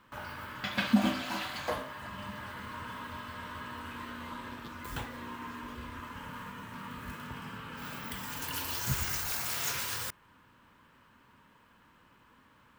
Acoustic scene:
restroom